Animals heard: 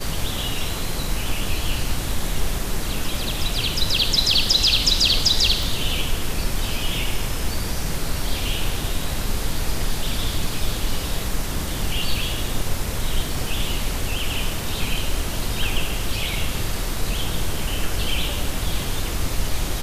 Eastern Wood pewee, Ovenbird, Red-eyed Vireo